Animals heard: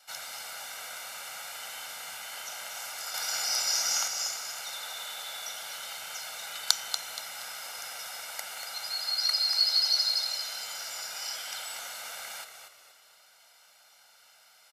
Black-throated Blue Warbler, Blue Jay, Golden-crowned Kinglet, Red Crossbill, Red-breasted Nuthatch, Unknown, Winter Wren, Yellow-rumped Warbler